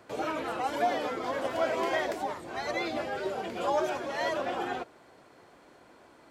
crowd ext medium loud walla Cuban men shouting arguing about basketball nearby Havana, Cuba 2008
basketball, Cubans, ext, loud, men